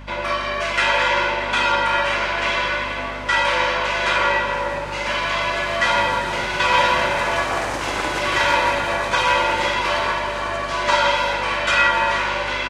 20090419.san.pedro.bells
The bells of San Pedro church, Seville. Shure WL183 into Fel preamp, Edirol R09 recorder
bells, church, field-recording, seville